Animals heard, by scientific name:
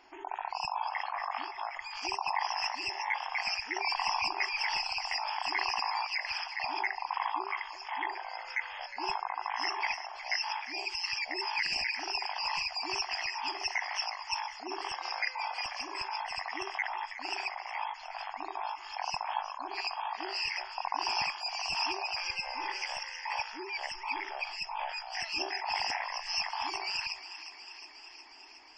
Dendropsophus minutus, Leptodactylus labyrinthicus, Phyllomedusa sauvagii, Physalaemus albonotatus, Pithecopus azureus, Scinax fuscovarius